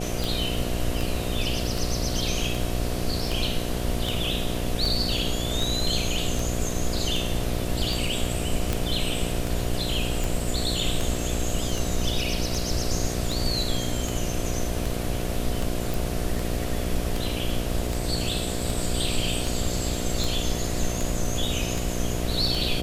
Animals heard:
Black-and-white Warbler, Black-throated Blue Warbler, Eastern Wood pewee, Ovenbird, Red-eyed Vireo